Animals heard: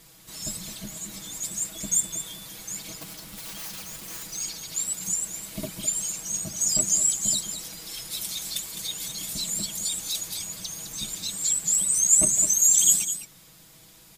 Red-cheeked Cordonbleu, Scarlet-chested Sunbird